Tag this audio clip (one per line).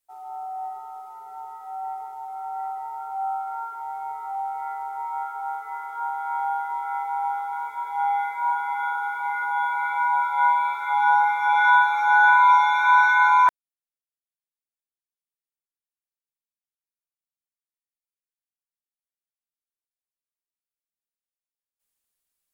appear
approach
backwards
build
build-up
cinematic
crescendo
fear
glass
intro
reverse
rise
rising
tension